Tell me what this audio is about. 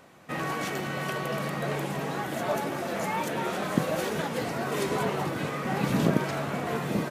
Rome Ambulance
Ambulance pass-by in Rome
ambulance, city, field-recording, Rome, street, traffic